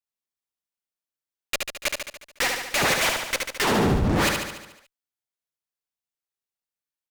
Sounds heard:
scratching (performance technique), musical instrument, music